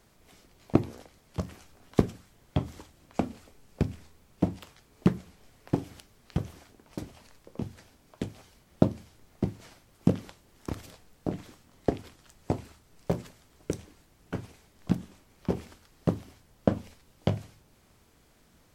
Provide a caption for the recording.
concrete 14a lightshoes walk
Walking on concrete: light shoes. Recorded with a ZOOM H2 in a basement of a house, normalized with Audacity.